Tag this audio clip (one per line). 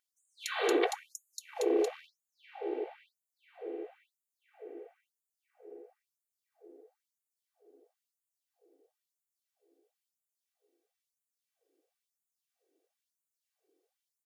machine
on-off
artificial
fx
off
science-fiction
sfx
turn
sci-fi